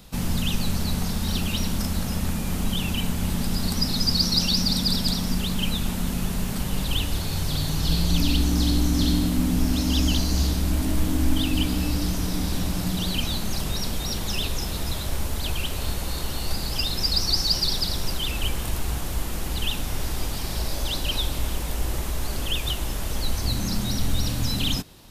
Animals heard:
Black-throated Blue Warbler, Chestnut-sided Warbler, Indigo Bunting, Ovenbird, Red-eyed Vireo, Yellow-rumped Warbler